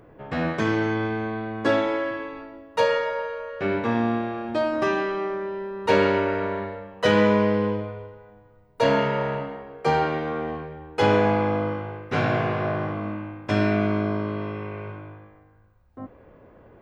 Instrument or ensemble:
solo piano